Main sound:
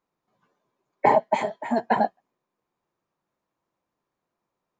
cough